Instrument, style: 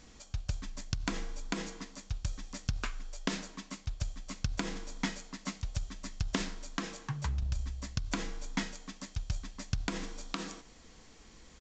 drum kit, rock